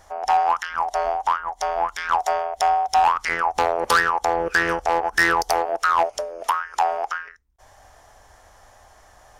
Jew's Harp 2
Playing the jew's harp.
Recorded with an Alctron T 51 ST.
{"fr":"Guimbarde 2","desc":"Une guimbarde.","tags":"guimbarde musique instrument"}